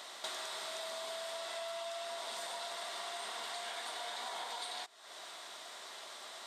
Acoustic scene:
subway